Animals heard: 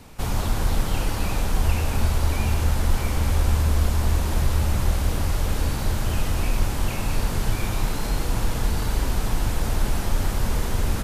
American Robin, Eastern Wood pewee, Ovenbird